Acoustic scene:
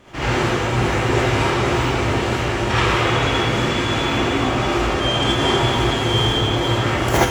subway station